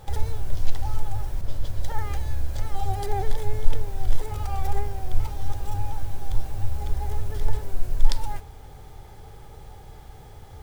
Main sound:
mosquito